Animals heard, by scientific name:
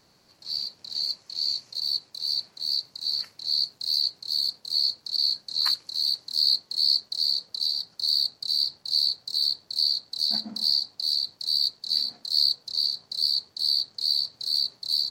Eumodicogryllus bordigalensis